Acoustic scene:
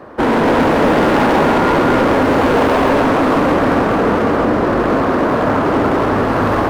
residential area